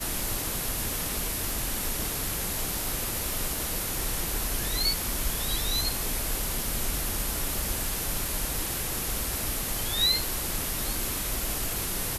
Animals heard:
Hawaii Amakihi